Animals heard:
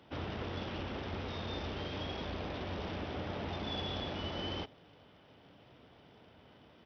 Black-capped Chickadee, Ovenbird, Red-eyed Vireo